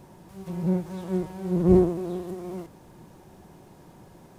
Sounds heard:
insect, wild animals, animal